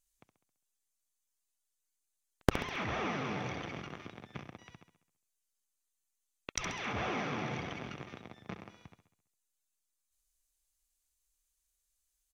Amp Tails 2009-09-05 001
This sound is posted here for experimental purposes. I don't expect it to be of much use for musical or other purposes...
Some old experiments of mine involving the guiar amp modelling software Revalver III produced some kind of digital artifact on the tail of some of the sounds. The key ingredient to creating this sound were the amp models 6505 and 6505+.
Either ot them would create this tail sound, although you might need to sample the sound and amplify the tail to notice it, since it is very low volume.
The tail sound seemed to be pretty much the same, regardless of the sound fed into the amp - the only requirement was that the sound decayed quickly so it would not merge with and mask the tail.
My early experiments were posted here:
A recent discussion with another Freesounder brought up my interest for these sounds again and I have dug up some more of the recordings made in those sessions (back in 2009), which I had previously left untouched in my hard-drive.
Revalver-III, amp-VST, amp-modelling, amplifier, arifact, experimental, glitch, noise, virtual-amp